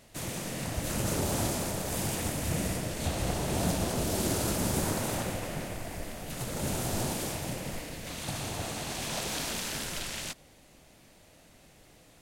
BEACH-WavesOnPebbles
Stereo recording with linear mics of waves on pebble beach.
shore, water, seaside, sea, beach, waves, coast, ocean, wave